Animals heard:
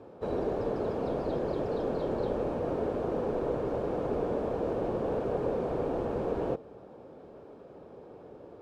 Ovenbird, Winter Wren